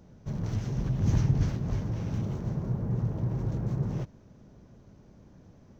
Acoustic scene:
car